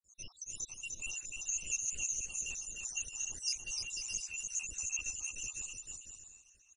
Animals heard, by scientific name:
Dendropsophus minutus